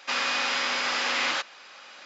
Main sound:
slide rail